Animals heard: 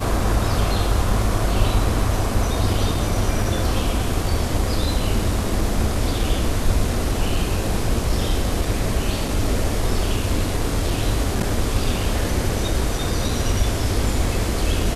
Red-eyed Vireo, Song Sparrow